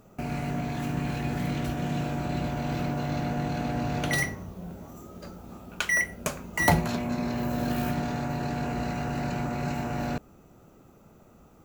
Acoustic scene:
kitchen